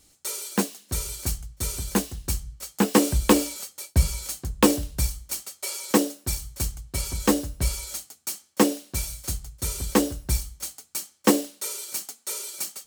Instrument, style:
drum kit, hiphop